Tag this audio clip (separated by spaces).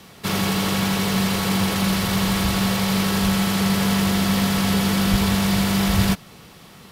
automobile drive engine motor start starting vehicle